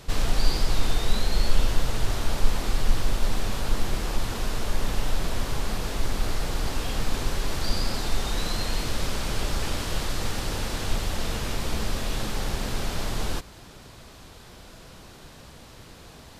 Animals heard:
Eastern Wood pewee, Red-eyed Vireo